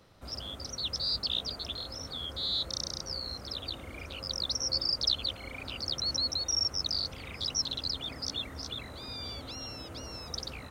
Eurasian Skylark, Alauda arvensis, singing high in the sky it's typical twittering song during spring. Marantz PMD671, Vivanco EM35 on parabolic shield.
skylark, Alauda-arvensis